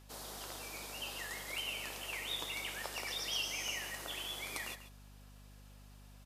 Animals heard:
Black-throated Blue Warbler, Rose-breasted Grosbeak